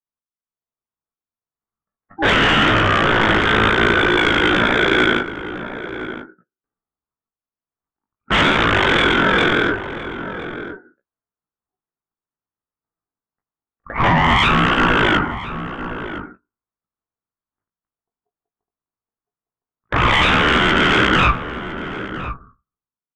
A few different options for a high monster/creature scream, or maybe it's just me after a project crash. It's fun to be a monster.